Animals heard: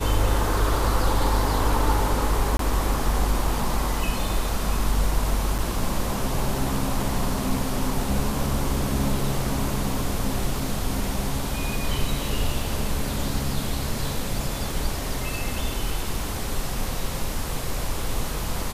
Common Yellowthroat, Hermit Thrush